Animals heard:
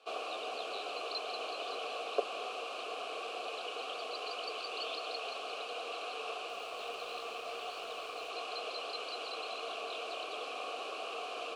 Eurasian Skylark, Hawaii Amakihi